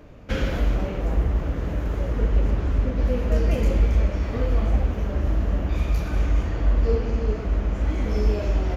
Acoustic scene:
subway station